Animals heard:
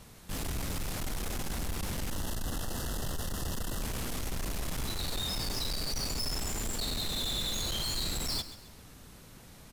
Winter Wren